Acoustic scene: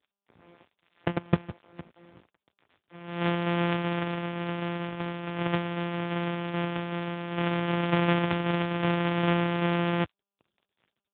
restroom